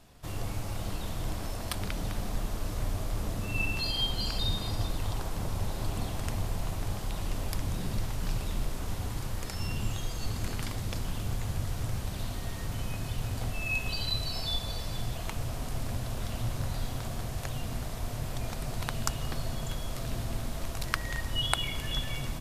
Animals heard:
Hermit Thrush